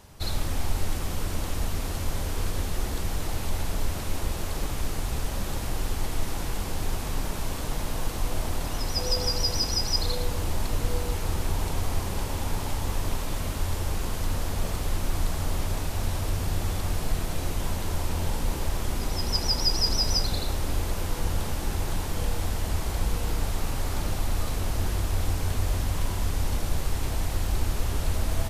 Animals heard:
Mourning Dove, Yellow-rumped Warbler